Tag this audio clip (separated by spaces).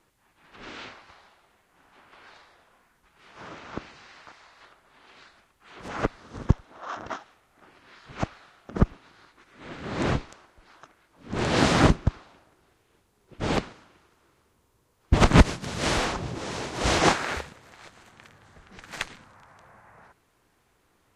sand hydrophone